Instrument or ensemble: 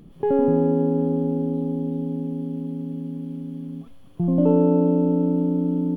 electric guitar